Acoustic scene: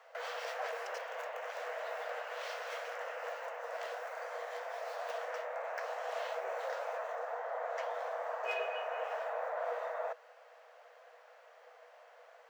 residential area